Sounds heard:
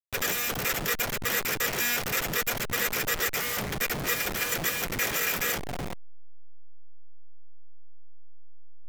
printer, mechanisms